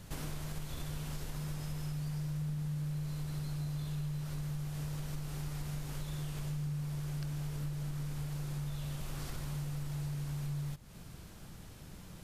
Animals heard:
Black-throated Green Warbler, Blue-headed Vireo, Yellow-rumped Warbler